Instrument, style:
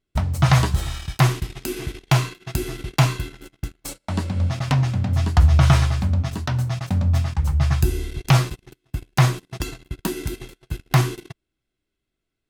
drum kit, rock